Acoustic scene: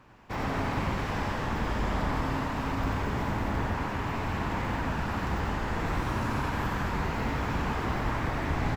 street